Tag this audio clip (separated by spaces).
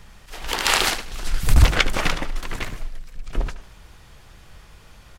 falling air impact paper tossed page rustling shuffling into papers pages